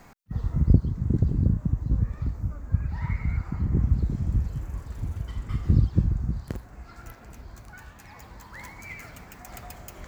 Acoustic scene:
park